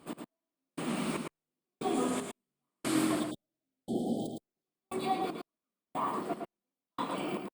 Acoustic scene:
bus